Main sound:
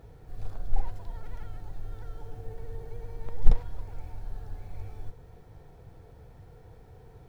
mosquito